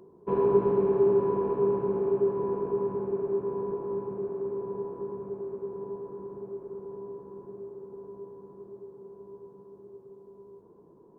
Title Bang ( Steel )
Used for title graphics.
I have decided to make this freely available under the
Created using Adobe Audition.
title, effects, special, title-graphics, intro, graphics, title-bang, clang, graphic-effects, special-effects, audio-effects, intro-title, metal, steel, bang, title-intro